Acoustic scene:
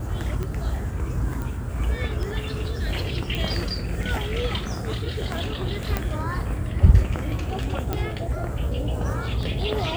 park